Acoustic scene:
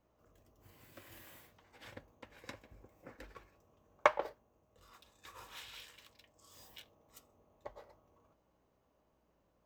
kitchen